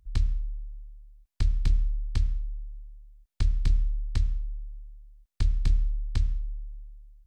Stone Beat (120) Kick
Stone Beat (120) - Kick drum part isolated.
A common 120 bpm beat with a slow stoner feeling, but also a downtempo trip-hope texture.
svayam